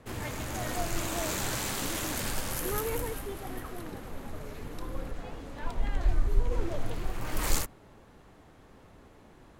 VELODROMO BOGOTA ciclas pasando varias velocidades 2
Proyecto SIAS-UAN, trabajo relacionado a la bicicleta como objeto sonoro en contexto de paisaje. Velódromo de Bogotá. Registros realizados por: Jorge Mario Díaz Matajira y Juan Fernando Parra el 6 de marzo de 2020, con grabadores zoom H6 y micrófonos de condensador
Bicicleta-sonora, bicycle-sounds, paisaje-sonoro, Proyecto-SIAS, soundscape